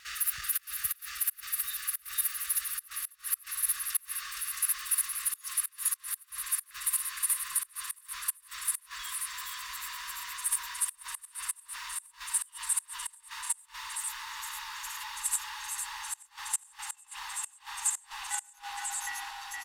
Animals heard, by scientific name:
Tettigonia hispanica